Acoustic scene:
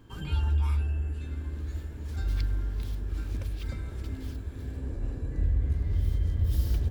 car